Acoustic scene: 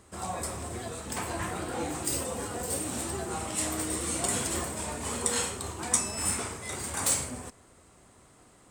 restaurant